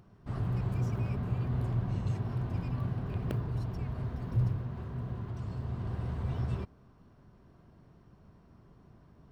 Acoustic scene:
car